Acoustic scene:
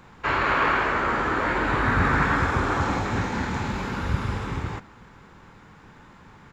street